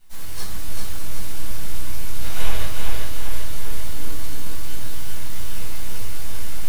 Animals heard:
Eurasian Skylark, Hawaii Amakihi